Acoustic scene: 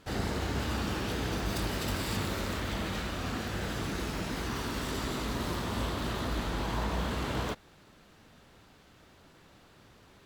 street